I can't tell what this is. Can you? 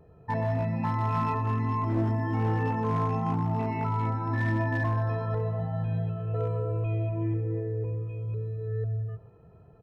D51 Strobe mode Am
Another 'sound' from the GR-33 guitar synth...this sound was created on a guitar using the GR-33. Just fun stuff!!!
mode, stobe, roland, intro